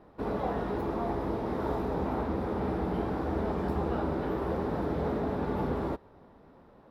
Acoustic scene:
crowded indoor